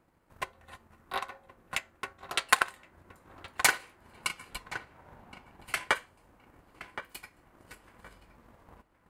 metalworking.scissors
Construction worker cuts metall using scissors.
Recorded 2012-09-30.
builder, clang, clash, construction, cut, elector, metal, metalworking, noise, repair, rumble, scissors